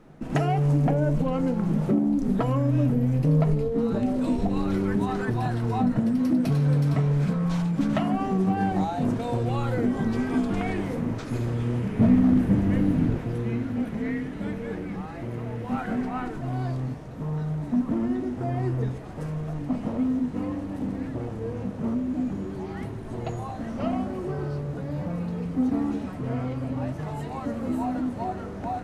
Downtown walk during bluesfest
There is a street musician downtown in the Chicago area during blues fest. You can hear the background of automobiles in the background. Also, there is a guy selling 'ice cold water'. Some wind is heard since I was walking around.